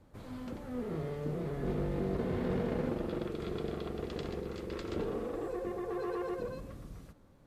MICHEL Elisa 2017 2018 Creaking
I recorded a creaking door, reduced the noise and slowed it down.
Ce son est continu et varié (V). Il est nodal, le timbre est terne, très grave. Le grain est rugueux, l’attaque n’est pas violente. Les hauteurs de ce son sont glissantes (variation serpentine). Le profil de masse est calibré, tout étant à la même hauteur.
scaring, monster, door-creaking, creaking